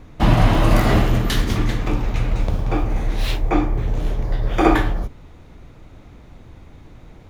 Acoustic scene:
elevator